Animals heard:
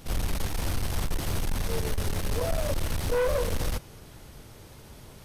Golden-crowned Kinglet, Mourning Dove